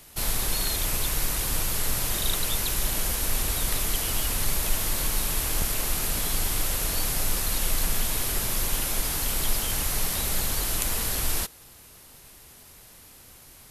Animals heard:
Eurasian Skylark